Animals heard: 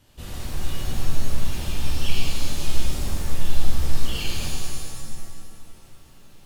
Ovenbird, Red-eyed Vireo